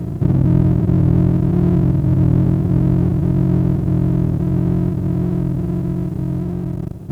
BS Wobble 7
metallic effects using a bench vise fixed sawblade and some tools to hit, bend, manipulate.